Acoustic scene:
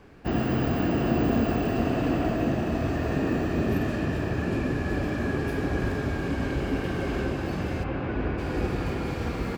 subway